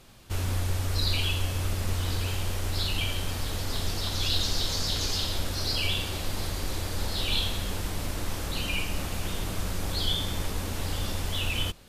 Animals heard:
Ovenbird, Red-eyed Vireo